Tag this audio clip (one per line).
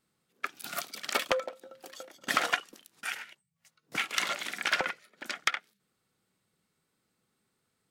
pile
stone
falling
hit
fall
impact
SFX
bunch
floor
scraping
wood
drop